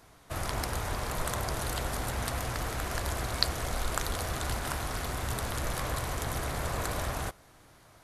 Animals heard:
Canada Goose